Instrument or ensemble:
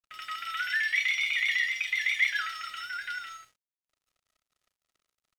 flexatone